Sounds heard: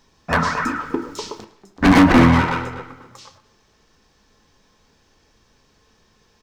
guitar, plucked string instrument, musical instrument, music